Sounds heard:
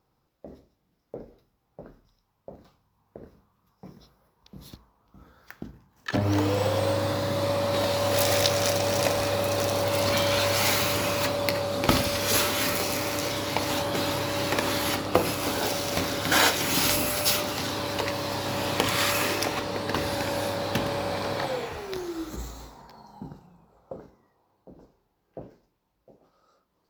footsteps, vacuum cleaner